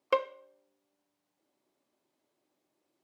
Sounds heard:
bowed string instrument, musical instrument, music